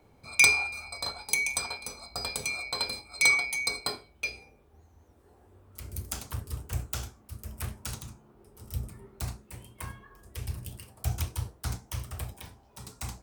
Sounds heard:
cutlery dishes, keyboard typing